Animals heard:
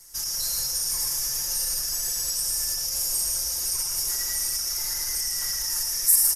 Barred Forest-Falcon, Black-faced Antthrush, Buff-throated Woodcreeper, Gray Antbird, Thrush-like Wren